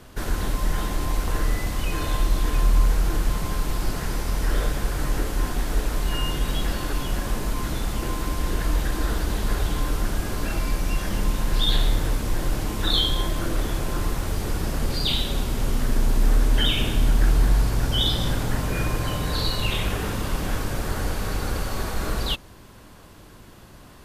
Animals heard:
Blue-headed Vireo, Downy Woodpecker, Hermit Thrush